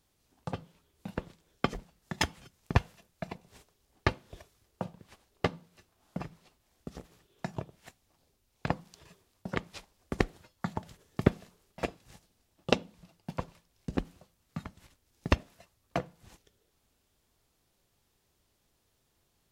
Footsteps Womans Dress Flats Shoes Ceramic Stone Tile
Footstep foley of woman's dress shoes walking on ceramic tile.
foley, footsteps, fx, sfx, sound, soundeffects, soundfx, studio